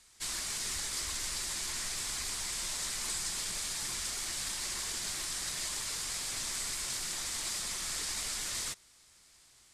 a small torrent clashes at the bottom of a ravine/un arroyo al fondo de un barranco
andalucia, field-recording, nature, south-spain, water